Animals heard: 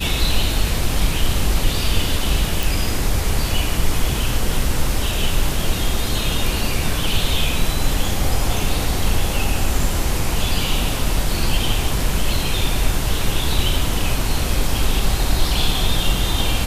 Eastern Wood pewee, Red-eyed Vireo, Veery